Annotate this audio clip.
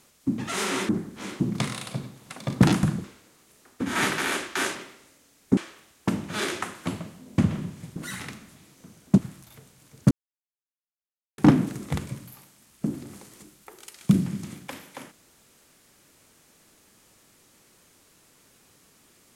Close take of someone walking on a creaky wooden floor. EM172 Matched Stereo Pair (Clippy XLR, by FEL Communications Ltd) into Sound Devices Mixpre-3 with autolimiters off.